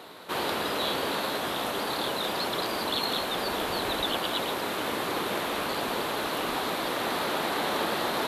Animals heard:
Eurasian Skylark